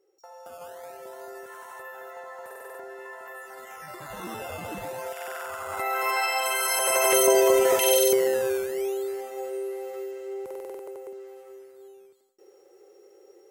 MA SFX ShiningRobot 1
100% FREE!
200 HQ SFX, and loops.
Best used for match3, platformer, runners.
sci-fi, machine, fx, sound-design, future, free-music, effect, noise, abstract, loop, freaky, soundeffect, glitch, electronic, electric, digital, game-sfx, sfx, lo-fi